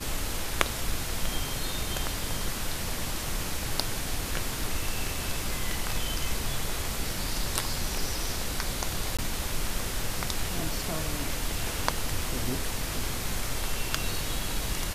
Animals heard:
Black-throated Blue Warbler, Hermit Thrush